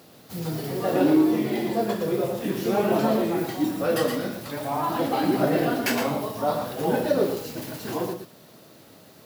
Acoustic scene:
crowded indoor